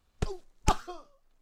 Two punches with reaction sounds recorded in studio